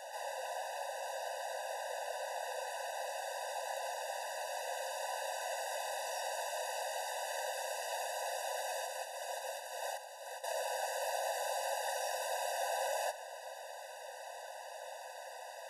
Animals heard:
Red-winged Blackbird